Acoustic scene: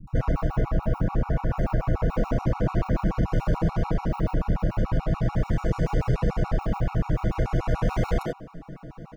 bus